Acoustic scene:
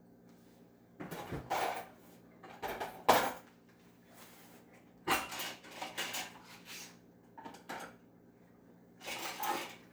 kitchen